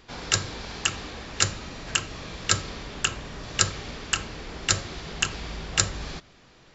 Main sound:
valve